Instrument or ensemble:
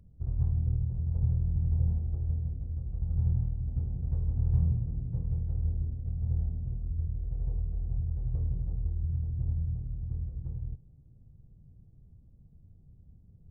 bass drum